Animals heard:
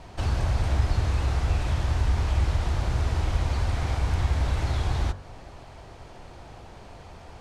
Ovenbird